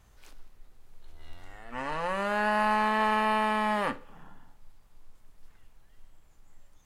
Cow moo #5
A very loud moo, expertly executed by the cow concerned, showing herself to be in particularly good voice on this fine day. Probably the best of the bunch in this sound pack.
cattle, countryside, cow, cows, farm, farm-animals, lowing, moo, mooing